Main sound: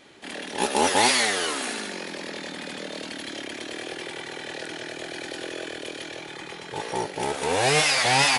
chainsaw